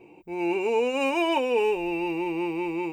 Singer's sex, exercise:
male, arpeggios